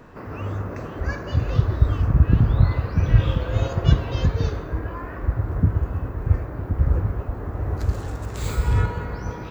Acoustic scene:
park